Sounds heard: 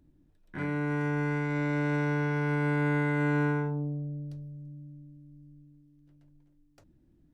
bowed string instrument, musical instrument, music